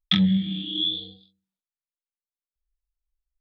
Digi hangman
slow revered pad
digital, fx